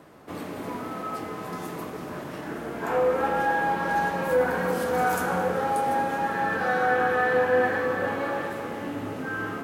Field recording in the city of Yogyakarta, Indonesia during august 2007. It is the moment of the call to prayer. There are many voices at the same time coming from different points of the city making the call. We can also hear some noise from the traffic and other people's voices.Recorded with Edirol R-09 and built-in mics.